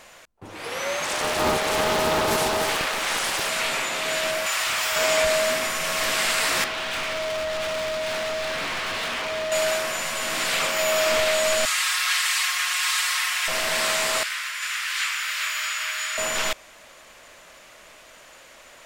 A Dyson vacuum cleaner being switch on and used at close proximity